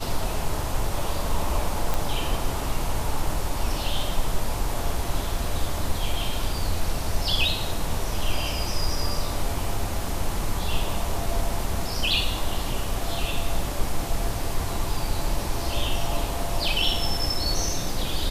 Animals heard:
Black-throated Green Warbler, Ovenbird, Red-eyed Vireo, Yellow-rumped Warbler